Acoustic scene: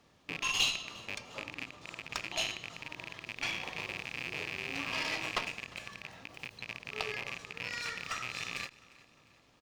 restaurant